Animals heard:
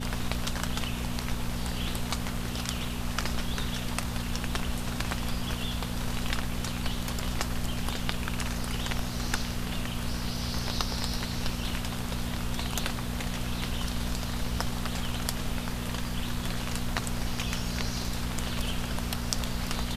Chestnut-sided Warbler, Red-eyed Vireo